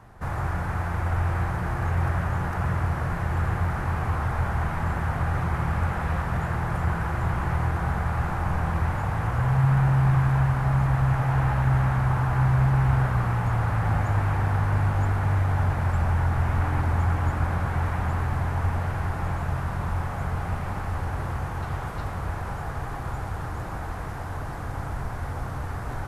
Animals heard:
unidentified bird